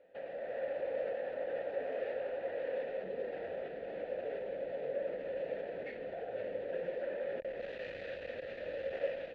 Victoria Line - Journey Ambience 1